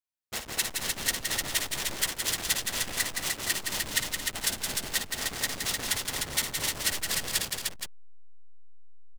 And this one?
Jerusalema 124 bpm - Shekere - 4 bars
This is part of a set of drums and percussion recordings and loops.
Shekere (large plastic gourd with beads) rhythm loop.
I felt like making my own recording of the drums on the song Jerusalema by Master KG.